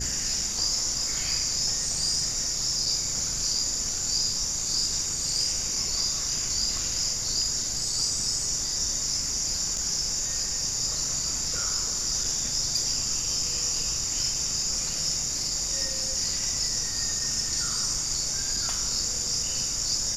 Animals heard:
Black-faced Antthrush, Buff-breasted Wren, Cinereous Tinamou, Ruddy Quail-Dove, unidentified bird